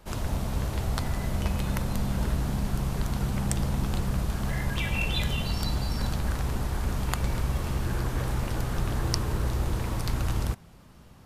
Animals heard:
Hermit Thrush, Swainson's Thrush